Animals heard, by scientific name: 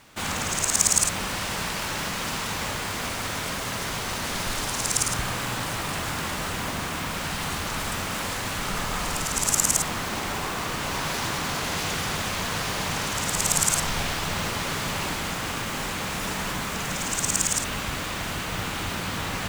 Chrysochraon dispar